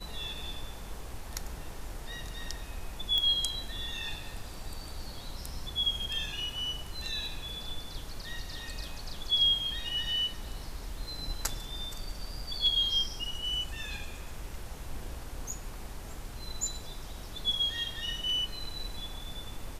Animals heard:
American Goldfinch, Black-capped Chickadee, Black-throated Green Warbler, Blue Jay, Ovenbird